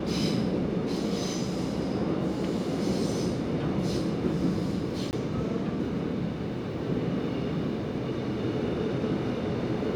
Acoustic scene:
subway